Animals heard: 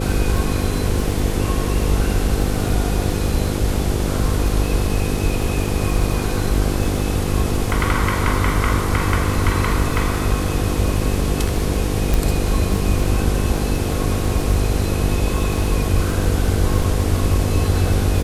Yellow-bellied Sapsucker